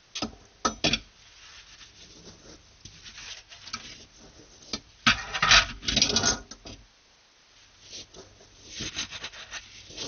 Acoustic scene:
kitchen